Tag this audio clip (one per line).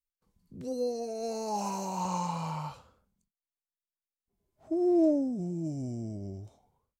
amazement
astonishment
awe
human
male
man
vocal
voice
wonder
wonderment
wordless